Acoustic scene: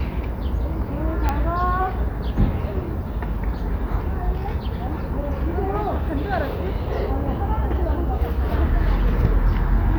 residential area